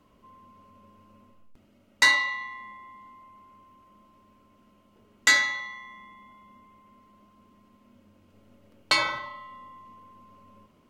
Tapping metal heavy ringing
Tapping heavy metal object. Ringing sound
Industrial, Metal, Metallic, Metalwork